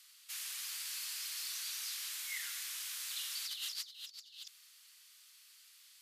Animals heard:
Chestnut-sided Warbler, Ovenbird, Veery